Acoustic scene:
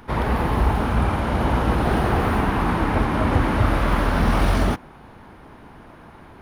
street